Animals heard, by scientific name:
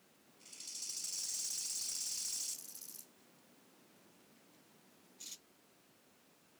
Chorthippus biguttulus